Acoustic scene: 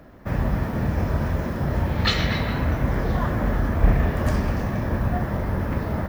residential area